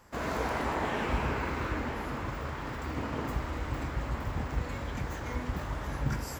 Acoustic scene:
street